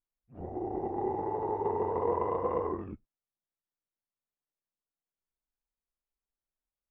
Toni-DeepGrowl
Deep Growl recorded by Toni
voice, growl, deep